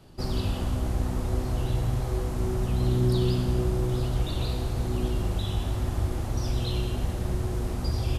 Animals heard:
Red-eyed Vireo